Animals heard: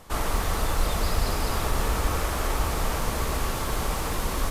Yellow-rumped Warbler